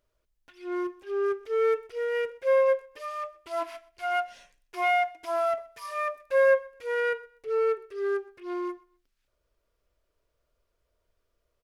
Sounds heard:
wind instrument and woodwind instrument, musical instrument, music